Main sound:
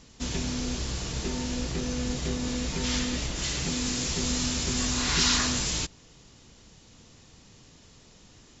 slide rail